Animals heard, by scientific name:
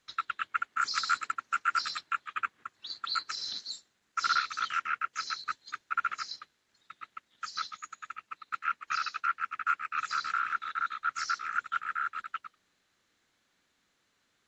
Magicicada septendecim